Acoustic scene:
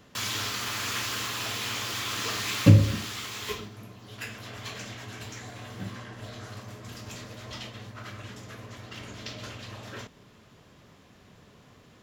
restroom